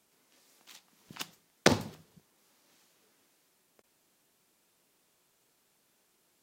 An example where this sound might be useful could be a post office employee who stamps a letter.
mail, postmark, stamping, office, letter, stamp, agaxly, post